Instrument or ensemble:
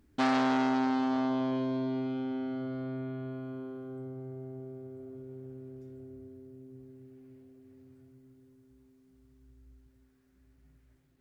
harpsichord